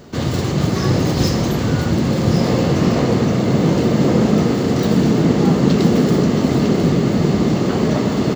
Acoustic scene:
subway